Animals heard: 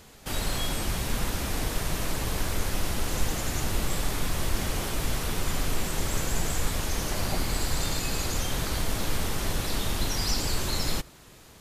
Black-capped Chickadee, Golden-crowned Kinglet, Hermit Thrush, Magnolia Warbler, Pine Warbler